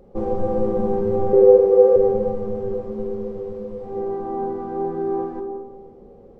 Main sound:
crying